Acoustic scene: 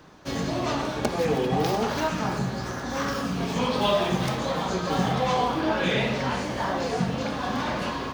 cafe